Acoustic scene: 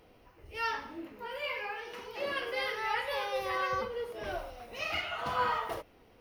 crowded indoor